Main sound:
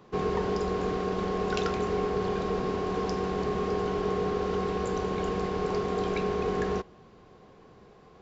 pump